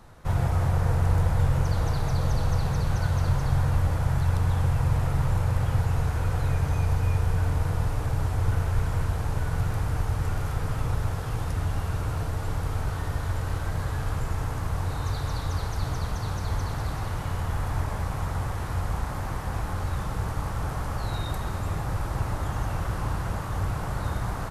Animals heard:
Red-winged Blackbird, Swamp Sparrow, Tufted Titmouse